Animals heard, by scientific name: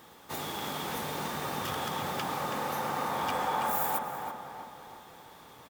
Antaxius difformis